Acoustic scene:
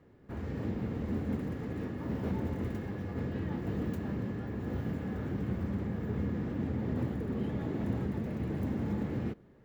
subway